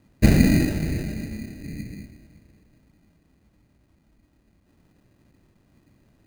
Monofrosch mit Hall
Made with a percussion-instrument called 'Holzfrosch', a Guiro-like frog. With lots of (mono-)reverb.
Instrument, Percussion, Small, Wooden